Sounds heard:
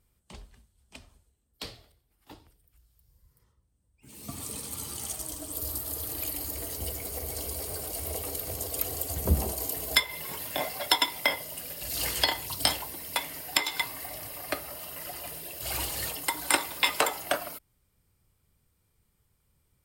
cutlery dishes, footsteps, running water, wardrobe drawer open close